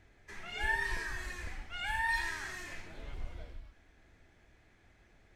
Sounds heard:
bird, wild animals, animal